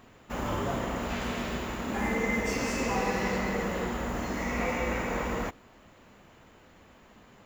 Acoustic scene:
subway station